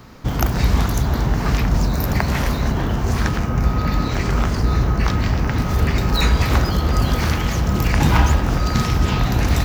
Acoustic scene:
park